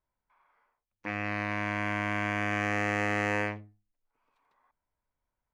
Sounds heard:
wind instrument and woodwind instrument, musical instrument, music